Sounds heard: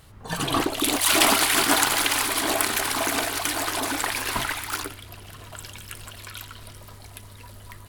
toilet flush, domestic sounds and home sounds